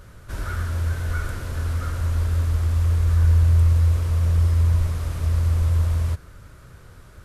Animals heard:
American Crow